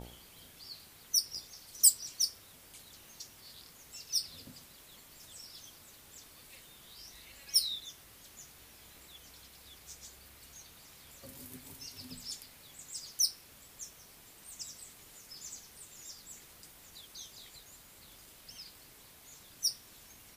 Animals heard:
Pale White-eye, Red-headed Weaver